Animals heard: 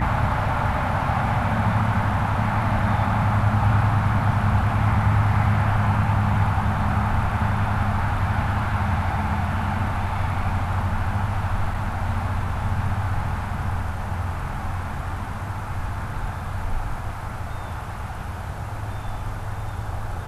Blue Jay